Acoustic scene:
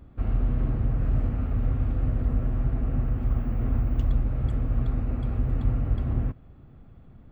car